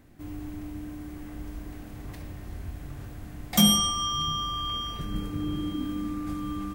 Hissi - Elevator
Painetaan ulkopuolelta hissin nappulaa, hissin tulo, kello, äänisignaali, automaattiovi auki, meno sisään, painetaan kerrosnappulaa, ovi kiinni, kulkua hississä, pysähdys, ovi auki, ulos hissistä, ovi kiinni. Tilataan hissi, hissin ovenkäyntejä kuuluu muista kerroksista. Hissi tulee, kello, automaattiovi auki, kerrosnappula, kulkua, pysähdys, ovi.
Automatic door of an elevator, a lift, sliding open and close, push of a button, riding the elavator
Paikka/Place: Suomi / Finland / Helsinki / Pasila
Aika/Date: 10.11.1983
auki, bell, close, closing, door, elevator, field-recording, finnish-broadcasting-company, hissi, kello, kiinni, lift, nappi, open, opening, ovi, riding, tilaus, yle, yleisradio